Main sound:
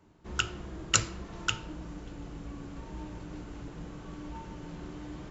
valve